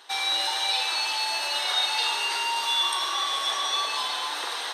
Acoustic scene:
subway station